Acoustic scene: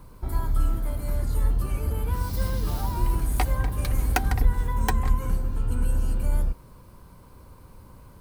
car